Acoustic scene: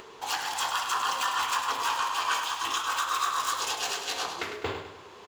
restroom